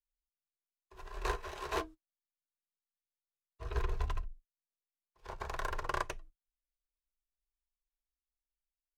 Heater grill scratches
This is a recording of the grill of a small blow heater, with 9 different hits, scratches and scrapes.
The sounds may be useful for metalic scrapes, monster vocalisations, sawing sounds, your imagination is the limit.
Edited in Adobe Audition, with noise reduction, and a noise gate.
machinery, office, mesh, growl, ZoomH4n, metal, H4n, steel